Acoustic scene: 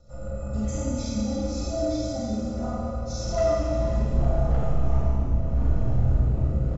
bus